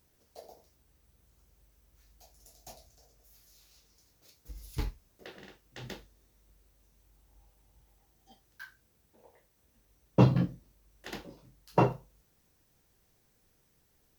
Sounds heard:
cutlery dishes, keyboard typing